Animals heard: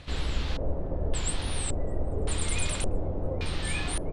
Yellow-backed Oriole, unidentified bird